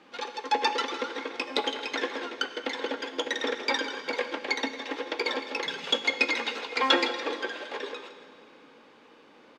random noises made with a violin, Sennheiser MKH60 + MKH30, Shure FP24 preamp, Sony M-10 recorder. Decoded to mid-side stereo with free Voxengo VST plugin.
bowed, fiddle, noise, percussion, strings, violin